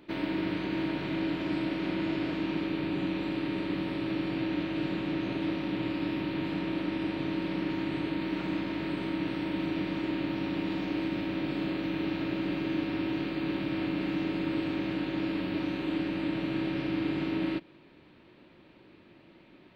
Everybody has left, the elevators have come to a stand still but ventilators, compressors and other electrical equipment is still humming before switching to stand-by mode. Recorded with a Nagra Ares-PII+ with the Nagra NP-MICES XY stereo mic. Applied some low end roll off EQ, denoising and limiting.